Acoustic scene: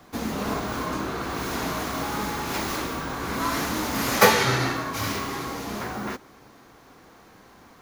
crowded indoor